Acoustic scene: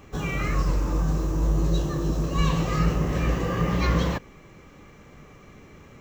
residential area